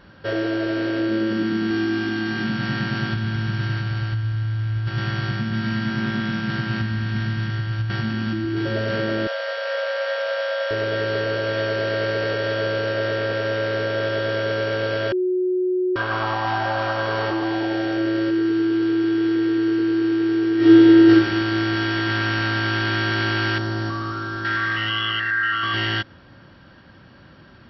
Feedbacking System Sqosc+pitch 16-Jul-2010 3
These sounds have been created in Ableton Live by a 'noise generating' VST which generates noise when fed any audio (or indeed, silence).
The audio signal then feedsback on itself. Sometimes some sort of filter was placed in the feedback loop and used to do filter sweeps.
I control some of the parameters in real-time to produce these sounds.
The results are to a great extent unpredictable, and sometimes you can tell I am fiddling with the parameters, trying to avoid a runaway feedback effect or the production of obnoxious sounds.
Sometimes I have to cut the volume or stop the feedback loop altogether.
On something like this always place a limiter on the master channel... unless you want to blow your speakers (and your ears) !
These sounds were created in Jul 2010.
chaos, chaotic, electronic, feedback, live-performance, noise, patterned-noise, random, self-generating, synthsized, unpredictable